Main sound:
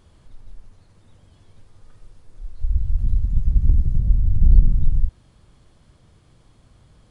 motorcycle